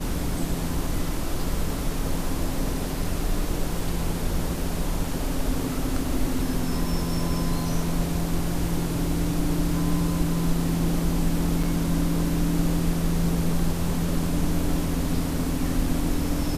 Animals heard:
Black-throated Green Warbler, Golden-crowned Kinglet